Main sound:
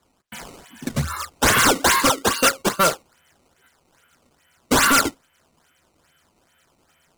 cough